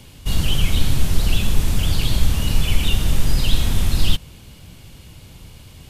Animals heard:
Red-eyed Vireo